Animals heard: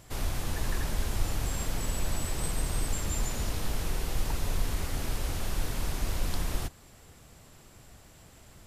Golden-crowned Kinglet